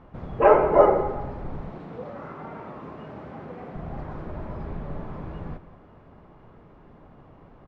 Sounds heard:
cat, dog, domestic animals and pets, animal